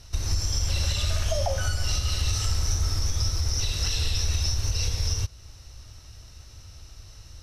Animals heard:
Cobalt-winged Parakeet, Olive Oropendola, Piratic Flycatcher, Undulated Tinamou